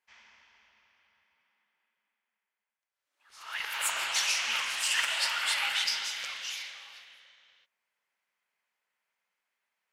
Ghost Whispers
Recording of serveral people whispering, open panned and with reverb added.
Performed and recorded by the students of the Sound Design Workshop, from the Video Games and Animation career, Playa Hermosa, Maldonado, Uruguay.
Focusrite 2i2 3rd Gen
Sennheiser MKH50
crazy, creepy, fearful, ghost, ghostly, Halloween, hallucination, haunt, haunted, hell, insanity, loon, mind, nightmare, paranormal, phantom, psycho, scary, sinister, spectre, spooky, whisper, whispers